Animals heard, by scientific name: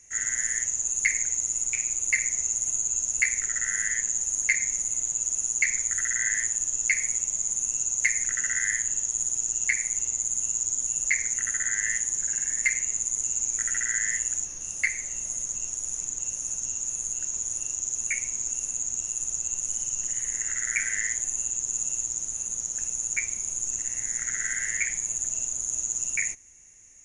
Pithecopus azureus